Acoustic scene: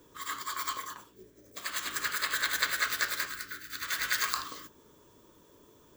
restroom